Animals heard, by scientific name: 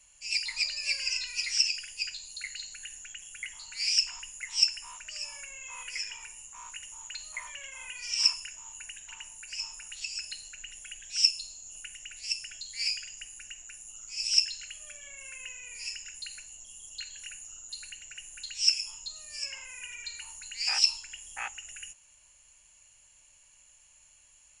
Dendropsophus minutus, Dendropsophus nanus, Leptodactylus podicipinus, Physalaemus albonotatus, Pithecopus azureus, Scinax fuscovarius